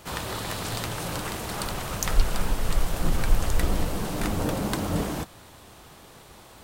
More rain recorded with laptop and a wet USB microphone.